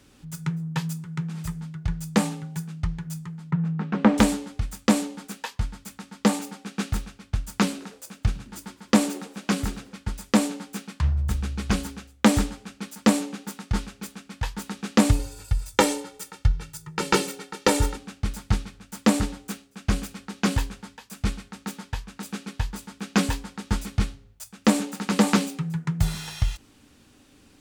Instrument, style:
drum kit, rock